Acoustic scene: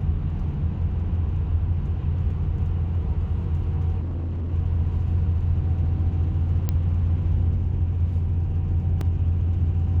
car